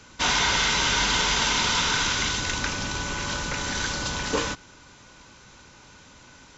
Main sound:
pump